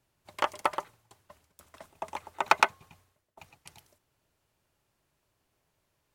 Faucet or pipes strain
The sound of a pipe being strained as if about to burst open.
faucet, pipe, wrench